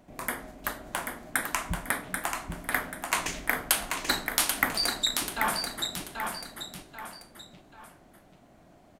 Office staff play ping-pong. Office Table Tennis Championships sounds.